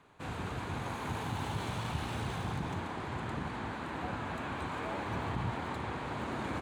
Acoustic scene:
street